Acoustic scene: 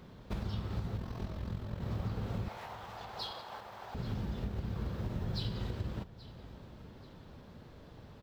residential area